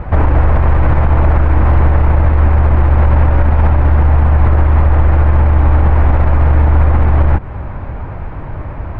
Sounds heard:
mechanical fan, mechanisms